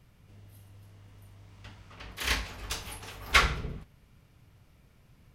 door 03 entering
Door opening and closing with keys. Recorded with Zoom H2 in stereo.
leaving, open, close, door, entering, house, locked, keys